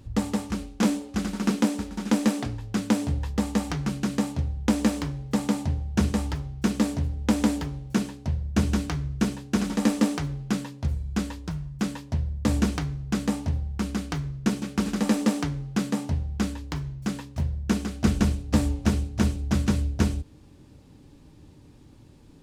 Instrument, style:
drum kit, latin